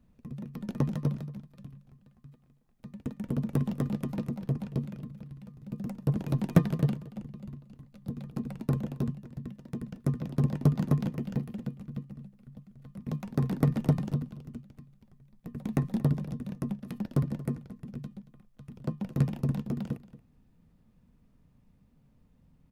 small clay drum, rolling sound with fingers
clay, drum, fingers, rolling, small, sound